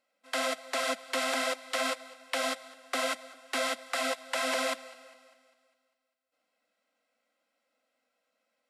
Chord Stab Lead (150 BPM: Hard Dance/ Hardstylez/ Hardcore)
This is a chord stab lead created using two instances of Sylenth1 and third party effects, ideally suited for Hard Dance tracks.
150-BPM, Chord, C-Major, Dance, EDM, Electric, electric-dance-music, Hard, Hardcore, Hard-Dance, Hardstylez, Lead, Music, Stab